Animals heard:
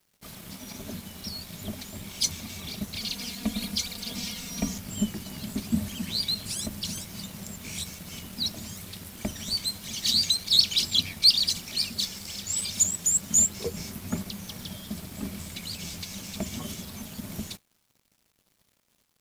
Red-cheeked Cordonbleu, Superb Starling